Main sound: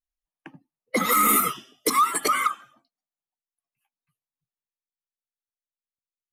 cough